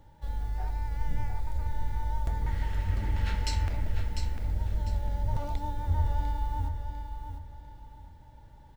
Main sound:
mosquito